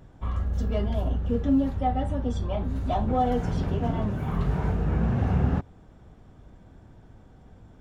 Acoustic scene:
bus